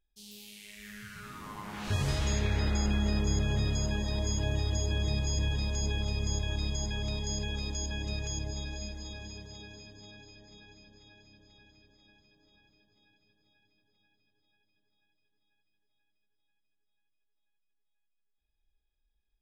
Natty's Ident (80s logo sting)
This is my take on a forum sample request.
Using physical instruments, I've used an old Elka X605 organ to make the bright main dah deh dip sound, and part of the bass. Also deep down, there's the warm choir of a Roland VP-330 hiding down there, to give it that authentic 80s feel. The rest of the sounds were made with a modern digital workstation keyboard.
80s, ident, intro, logo, sting, synth